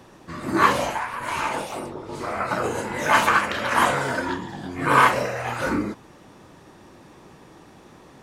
Multiple people pretending to be zombies, uneffected.